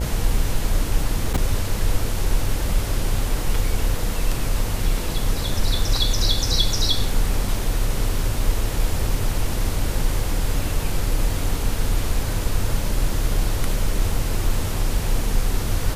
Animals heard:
Ovenbird